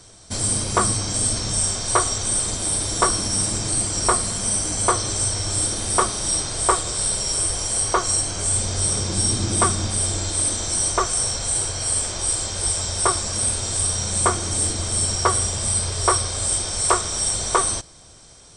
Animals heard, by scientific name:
Boana faber